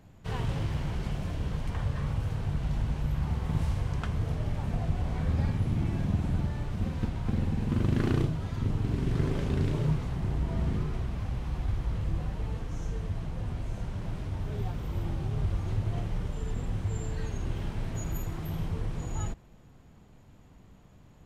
The ambiance recorded outside Starbucks coffee. The place is next to the street so you can hear cars and motorcycles passing by.
Recorded with a cheap omni-directional condenser microphone.
cafe, car, cars, coffee, starbucks, street